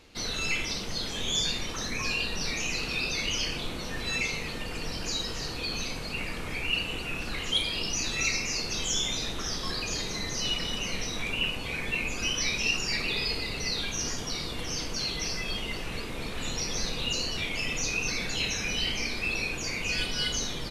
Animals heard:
Iiwi, Red-billed Leiothrix